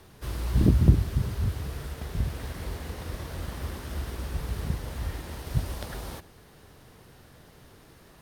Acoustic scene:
residential area